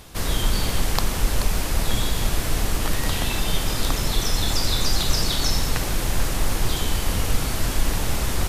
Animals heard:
Blue-headed Vireo, Hermit Thrush, Ovenbird